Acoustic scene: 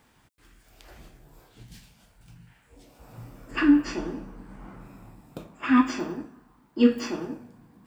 elevator